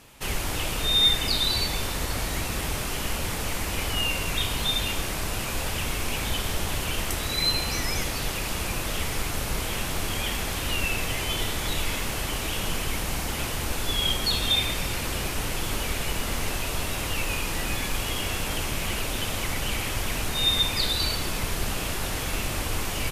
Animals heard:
American Robin, Hermit Thrush